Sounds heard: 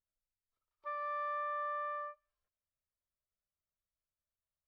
wind instrument and woodwind instrument, musical instrument, music